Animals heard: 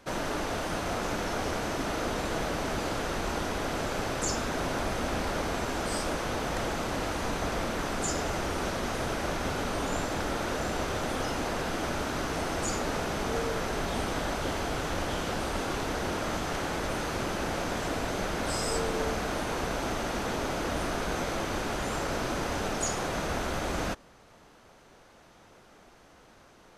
Rufous-capped Warbler